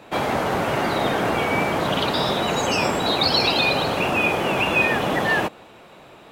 Blackbird&Starling
Blackbird and starling singing at dawn.
blackbird, dawn, bird-song, birds, starling